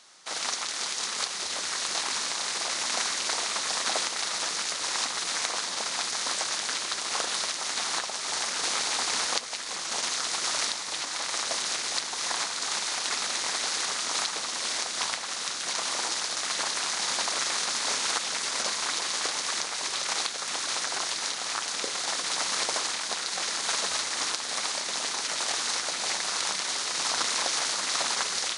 FOUNTAIN 3MINS
Fountain located in downtown Saskatoon, Canada, recorded by David Puls on September 10th 2009.
The source was captured with a matched pair of Josephson C42 microphones through a Rolls phantom power unit and into a Tascam DR-07 portable solid-state recorder. The files were then loaded into Pro Tools for editing (removal of cars, jets, voices etc). This is an excerpt from the original 20 minute recording.
Please note: Being a small fountain the water didn't sound 'wet' enough. The original file actually sounded like paper being crumpled or a fierce fire. We therefore slowed the recording down by one octave in Cool Edit Pro which gave the sound we wanted.
canada, fountain, saskatoon, splash, splashing, splatter, water, wet